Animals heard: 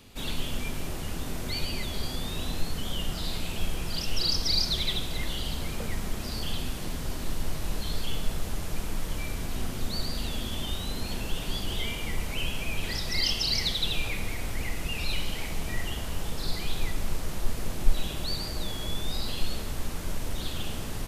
Eastern Wood pewee, Mourning Warbler, Red-eyed Vireo, Rose-breasted Grosbeak